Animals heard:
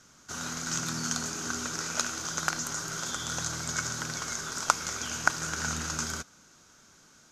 Apapane